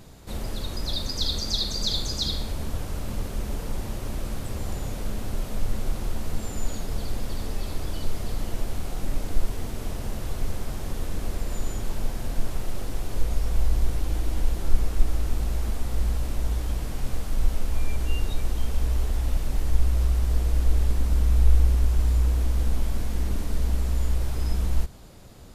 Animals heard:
Hermit Thrush, Ovenbird